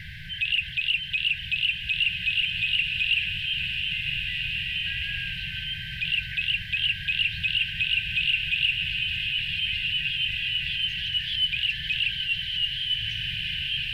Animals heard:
Pygmy Batis, Yellow-breasted Apalis